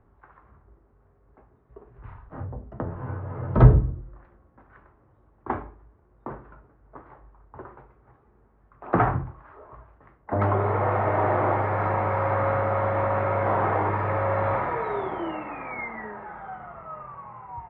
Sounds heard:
door open close, footsteps, vacuum cleaner